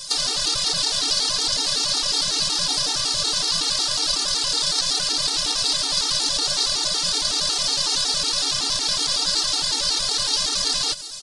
2nd of 3 records made more or less in the middle of the Maira river in Savigliano (CN) - Italy with more traffic noise in the background.